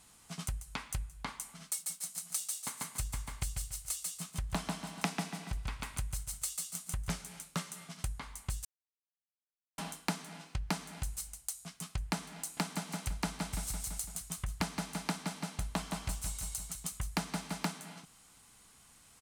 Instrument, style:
drum kit, funk